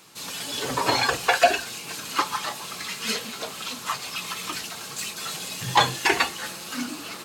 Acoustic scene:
kitchen